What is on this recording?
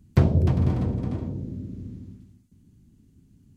Dropping Drumstick On Skin
drop, drum, percussion, stick